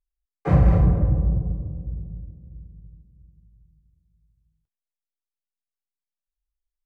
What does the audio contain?
Deep Hit
Only one simple hit that I made on Fl Studio 10, adding to a Kick a lot of reverb and getting off the dry mode. I hope you like it ;)
Suspense, Deep, Hit